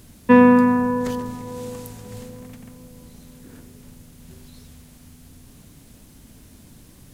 Guitar Nylon Open - B4
Nylon string guitar, plucked open string.
nylon-string, pluck, plucked, stereo